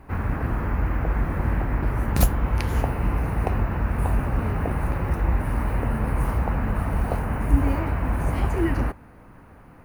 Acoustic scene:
residential area